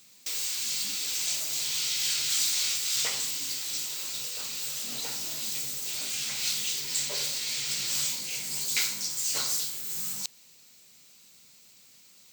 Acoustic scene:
restroom